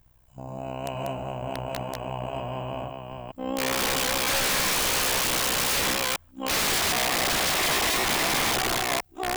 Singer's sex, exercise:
male, long tones